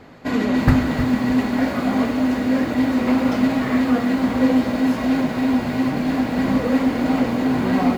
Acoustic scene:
cafe